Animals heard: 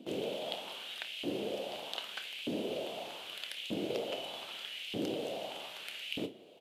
Hermit Thrush